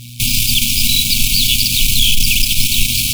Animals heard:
Eurasian Skylark